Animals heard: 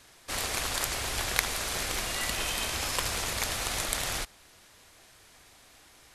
Wood Thrush